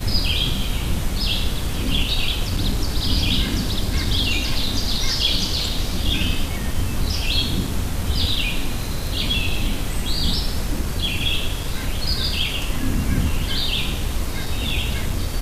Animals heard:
Black-capped Chickadee, Ovenbird, Red-eyed Vireo, White-breasted Nuthatch, White-throated Sparrow